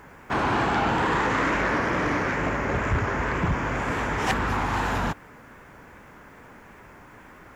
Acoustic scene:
street